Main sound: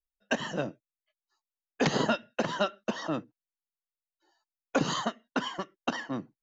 cough